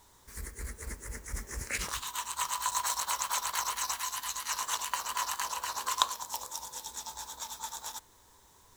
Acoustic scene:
restroom